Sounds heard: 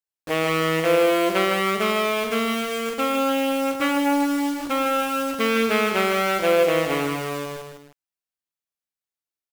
wind instrument and woodwind instrument, musical instrument, music